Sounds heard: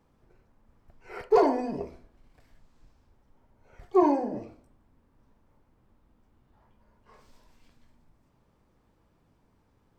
dog, domestic animals and pets, animal